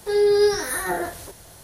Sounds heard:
speech, human voice